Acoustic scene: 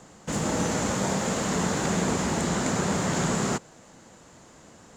subway station